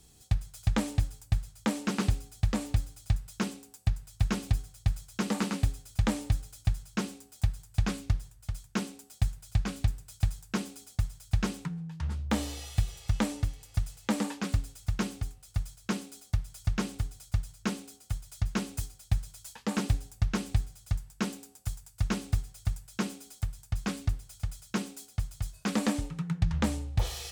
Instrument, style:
drum kit, rock